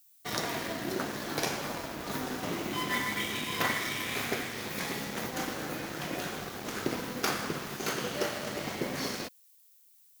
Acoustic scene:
subway station